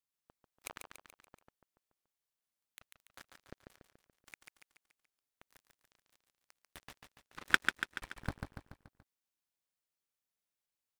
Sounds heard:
scissors, domestic sounds and home sounds